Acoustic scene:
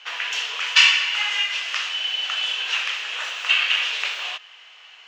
cafe